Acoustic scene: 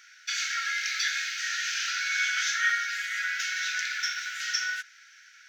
crowded indoor